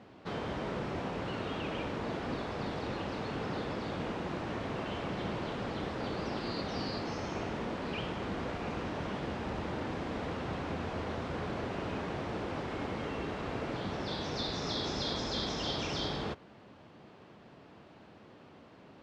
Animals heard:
Black-throated Blue Warbler, Ovenbird, Red-eyed Vireo